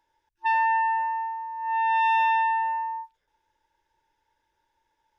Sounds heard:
wind instrument and woodwind instrument, musical instrument, music